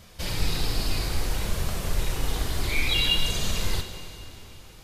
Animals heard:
Pine Warbler, White-breasted Nuthatch, Wood Thrush